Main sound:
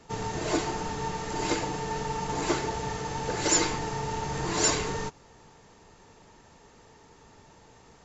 slide rail